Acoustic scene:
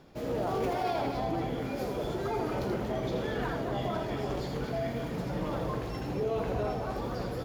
crowded indoor